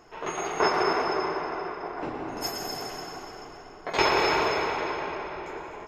19 Metal falling; screws falling; distant; reverb; dverb
Screws falling with Dverb added for a more dramatic and atmospheric feel